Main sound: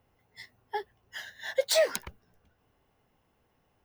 sneeze